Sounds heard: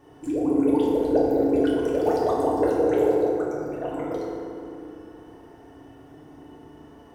gurgling, water